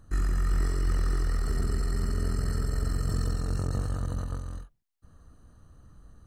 Recording myself attempting to do a very deep and slow growl.